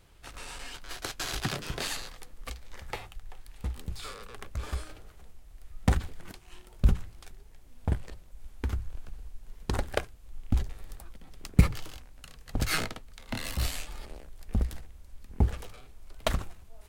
knakande trä + fotspår 1
Creaking some tree. Recorded with Zoom H4.
creaking, tree